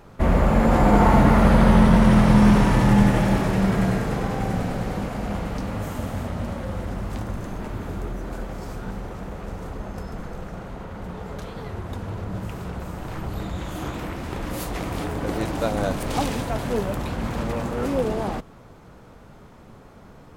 A sound of the local busstation in my city. Some people are talking and busses are coming and going.